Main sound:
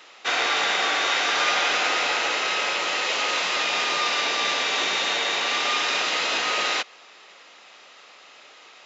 pump